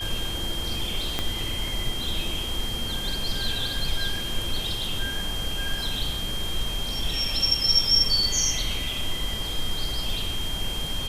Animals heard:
Black-throated Green Warbler, Blue Jay, Common Yellowthroat, Red-eyed Vireo